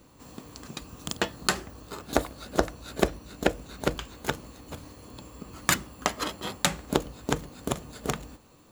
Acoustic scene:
kitchen